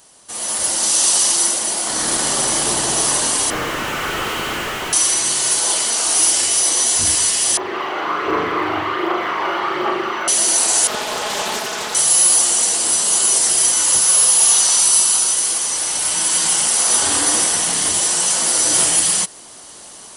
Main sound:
vacuum cleaner